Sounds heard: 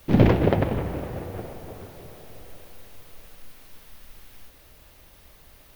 fireworks, explosion